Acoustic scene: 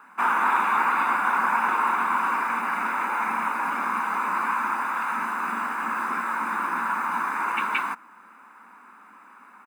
street